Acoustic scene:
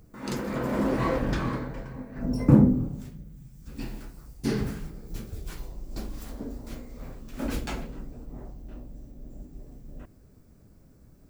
elevator